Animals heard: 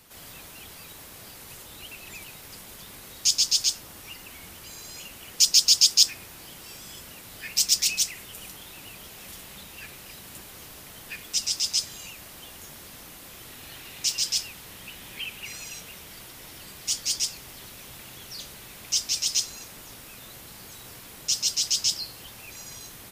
Gray-backed Camaroptera, Tawny-flanked Prinia